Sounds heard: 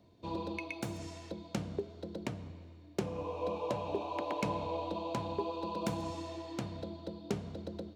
singing, human voice